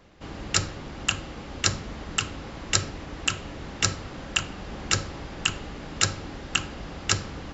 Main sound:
valve